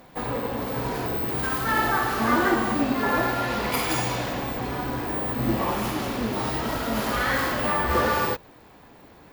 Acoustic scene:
cafe